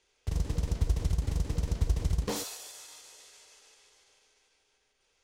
It is what it is(a MMM2006-drum sample cut up and edited)...